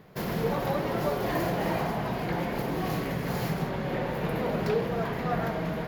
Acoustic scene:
subway station